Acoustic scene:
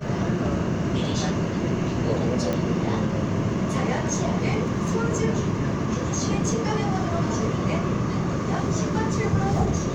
subway